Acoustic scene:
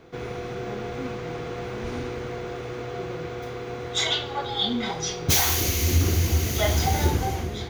subway